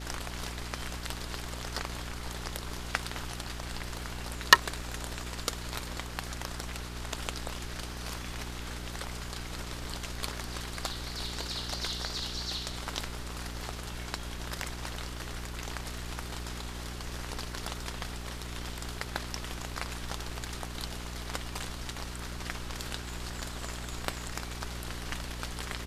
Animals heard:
Black-and-white Warbler, Ovenbird